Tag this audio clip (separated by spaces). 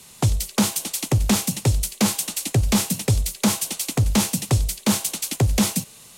bass break breakbeat dnb drum spyre